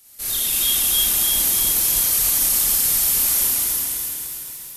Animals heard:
Hawaii Amakihi, House Finch